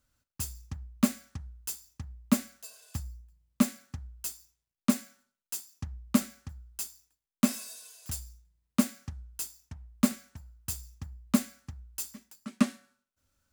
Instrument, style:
drum kit, rock